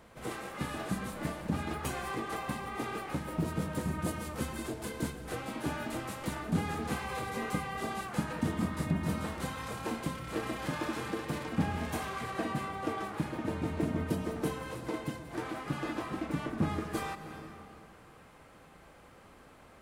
Ensamble de vientos y percusión tocando sobre la Av. Corrientes, marcha de la memoria, 40 aniversario del último golpe de Estado en la ARgentina. Nunca Más
Brass Ensemble playing at Av. Corrientes, Buenos Aires.
marcha, vientos, street, ensamble-metales, protest, metales, brass-ensemble